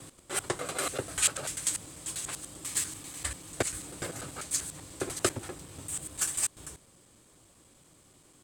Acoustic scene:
kitchen